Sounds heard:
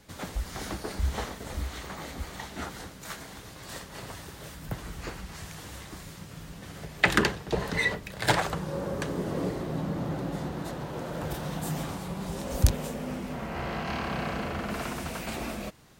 door open close, footsteps, window open close